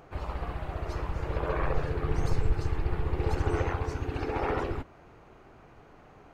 birds + helicopter 01
The sound of birds, with a helicopter in the distance.
chirping, bird, atmosphere, helicopter, ambient, birds, field-recording, ambiance, birds-chirping, outdoors, nature, ambience